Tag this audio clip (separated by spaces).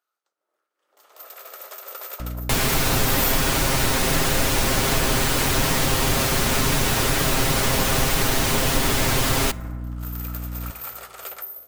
floor rusty chain quiet dark muffled dungeon drag metal squeak vent